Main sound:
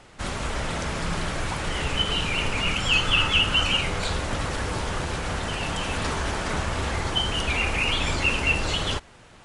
rain